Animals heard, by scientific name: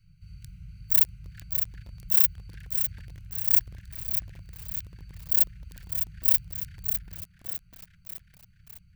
Pterolepis spoliata